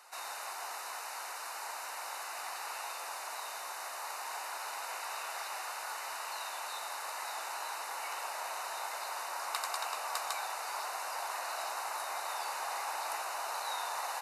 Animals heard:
Red-winged Blackbird